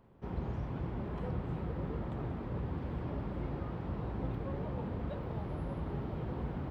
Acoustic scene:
park